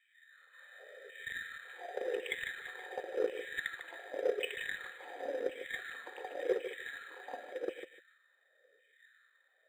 Sound of waterflow